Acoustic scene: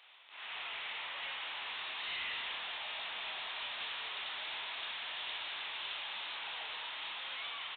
residential area